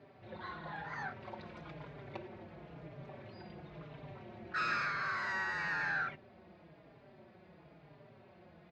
Seagull Calls
Seagulls at Dublin Zoo
birds, calls, cries, pond